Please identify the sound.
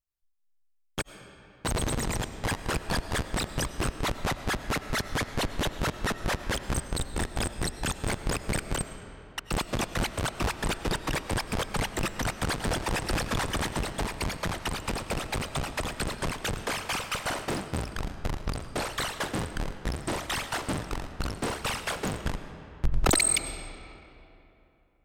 Another private dare file, created with Kamiooka VST modular in Ableton Live.
Sounds were created from 3 different patches. Each patch created in only a couple of minutes (I did not think too much about it).
Recorded a few minutes of audio from each patch, while fiddling with some of the knobs.
Edited in Audacity to convert to mono and create a comp file of the best parts with a total lenght of ~3min.
Actually I am quite happy with this sound, because it sounds similar to the kind of things that can be obtained from small synth/noisemakers like the Mute Synth I and II.